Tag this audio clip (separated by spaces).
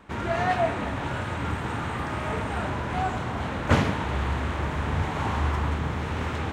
atmospheric binaural cars city field-recording street-noise street-recording